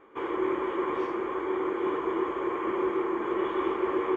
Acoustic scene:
car